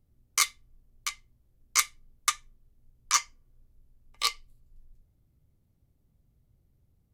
wooden fish stick
Sounds from a guiro.
scratch, percussion, guiro, wood, friction